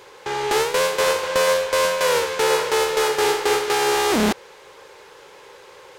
Synth Loop 9
Synth stabs from a sound design session intended for a techno release.
sample, electronic, design, sound, synth, techno, music, loop, experimental, line, stab, pack, oneshot